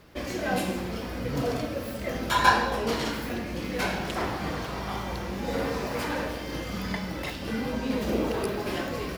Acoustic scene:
crowded indoor